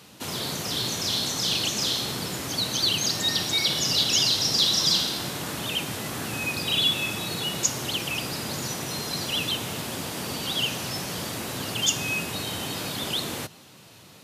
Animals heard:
Hermit Thrush, Indigo Bunting, Ovenbird, Red-eyed Vireo